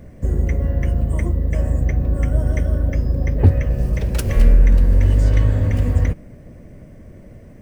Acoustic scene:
car